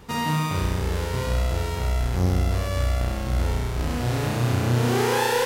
Ratatech Dark Noise tested with a VST delay. Notes played with a virtual midi sequencer implemented in Pure Data
analog-synthesizer, delay, noise